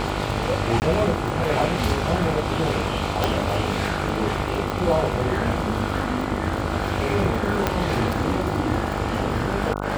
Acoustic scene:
crowded indoor